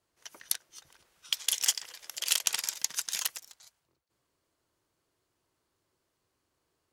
Studio recordings of handling a small metal mechanical device for foley purposes.
Originally used to foley handling sounds of a tattoo machine, but could also be used for guns, surgical instruments etc.
Recorded with an AT-4047/SV large-diaphragm condenser mic.
In this clip, I am handling the device, producing diverse clinks and ratcheting sounds.